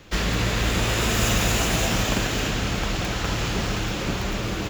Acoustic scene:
street